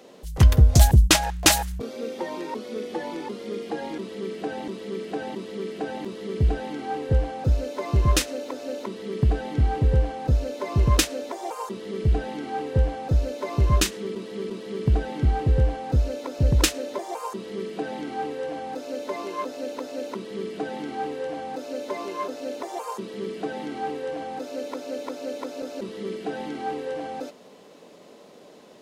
A lo-fi beat.